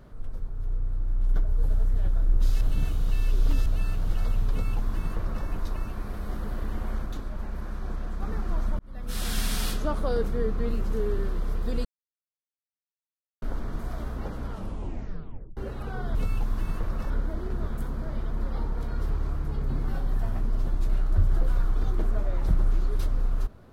London bus, traffic, doors openings, announcement 2013